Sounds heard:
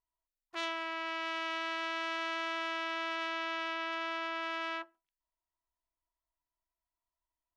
trumpet, brass instrument, musical instrument, music